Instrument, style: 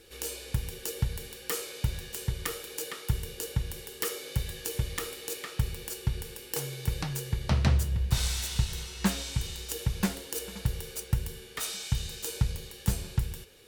drum kit, latin